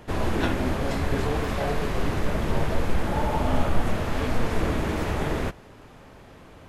Ship Horn
an impressive horn of a giant cruiser ship in the harbour of Hamburg